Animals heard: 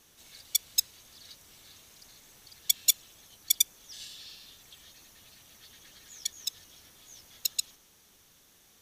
Long-toed Lapwing